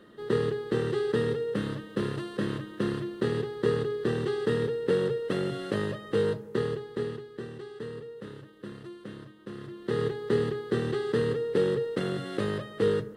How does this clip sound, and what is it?
A music loop in the settings of a keyboard.
music, loop, electronic